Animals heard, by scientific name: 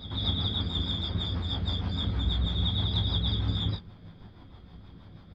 Teleogryllus emma